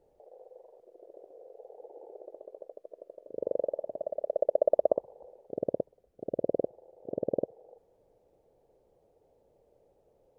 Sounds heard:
frog, wild animals, animal